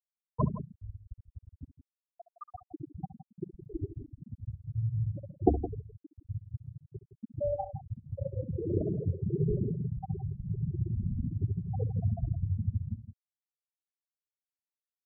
Bcnt through adrea doria
Recording made on saturday evening, through Andrea Doria Street to the market square. Marantz PDM-660 recorder, Audio Technica BP4029(AT835ST) mic.